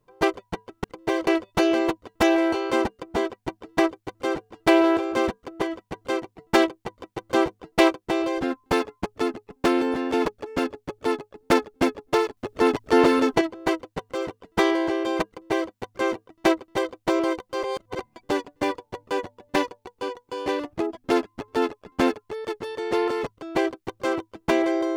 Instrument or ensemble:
acoustic guitar